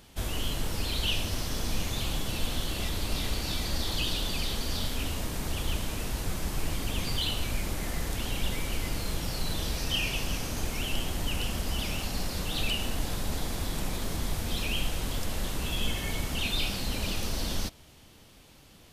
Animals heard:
Black-throated Blue Warbler, Chestnut-sided Warbler, Ovenbird, Red-eyed Vireo, Rose-breasted Grosbeak, Scarlet Tanager, Veery, Wood Thrush